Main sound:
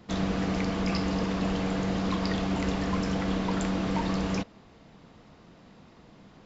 pump